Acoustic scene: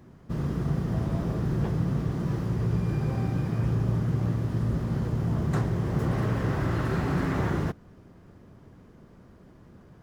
subway